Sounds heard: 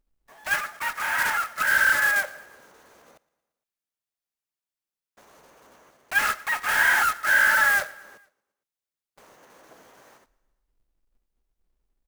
chicken and rooster, fowl, livestock and farm animals and working animals, animal